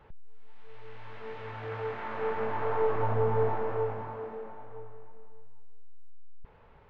amplified stereo recording of a note (la) in fl studio sim synth
dark, effect, fx, hidden, mystery, sound, suspense, synth